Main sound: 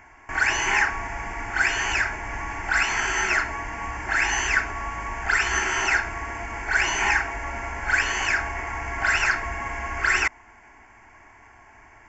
slide rail